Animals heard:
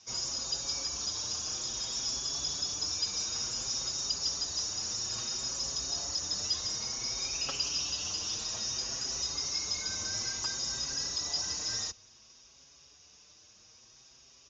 Buff-breasted Wren, Goeldi's Antbird, Hauxwell's Thrush, Rufous-fronted Antthrush, Striped Woodcreeper, Wing-barred Piprites